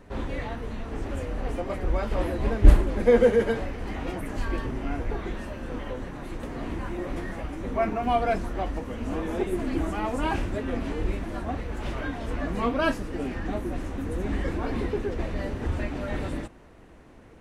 Subway Interior Chatter Amb 01
Subway interior car chatter, door closing signal